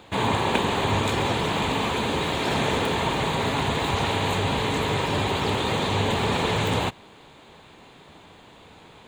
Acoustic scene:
street